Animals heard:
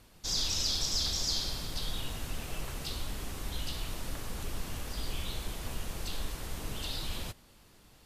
Ovenbird, Red-eyed Vireo